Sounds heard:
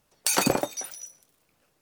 shatter, glass